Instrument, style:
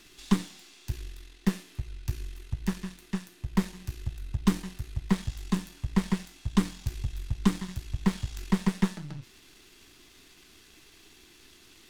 drum kit, rock